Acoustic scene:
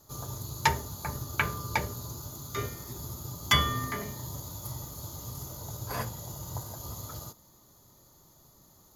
kitchen